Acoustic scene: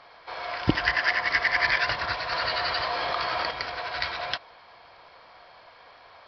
restroom